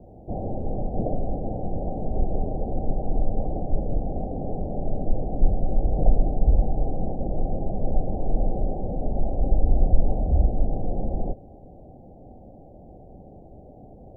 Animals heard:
Golden-crowned Kinglet, Mountain Chickadee, Western Tanager, Yellow-rumped Warbler